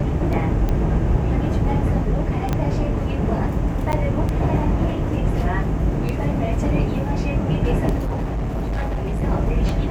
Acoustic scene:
subway